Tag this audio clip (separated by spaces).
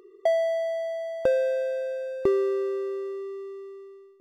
bell chime ding microphone pa ping ring